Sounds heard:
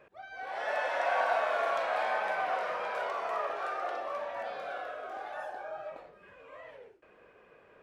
crowd, cheering, human group actions